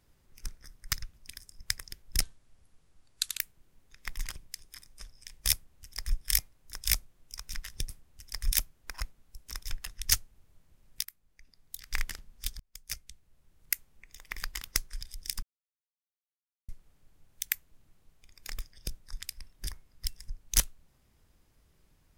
Pad lock being picked